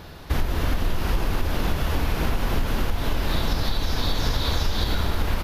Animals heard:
Ovenbird